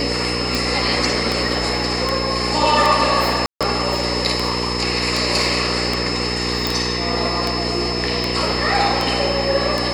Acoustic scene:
subway station